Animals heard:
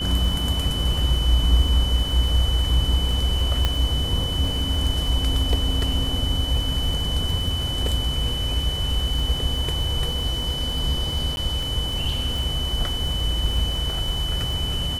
Great Crested Flycatcher